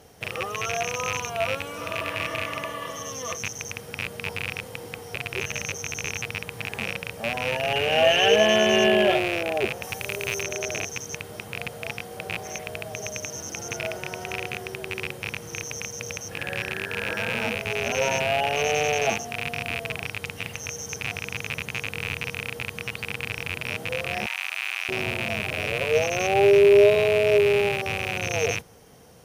201009.dusk.ambiance.00
Mono ambiance take recorded at dusk in Doñana National Park, S Spain. Roaring of male Red-deer can be clearly heard, along with some insects and bird calls. Mic was a Sennheiser ME62 on a K6 system. The site is by a pond, so the noise of animals splashing and drinking can be heard every now and then.
donana, field-recording, insects, male, mediterranean, nature, red-deer, rutting, scrub, summer, voice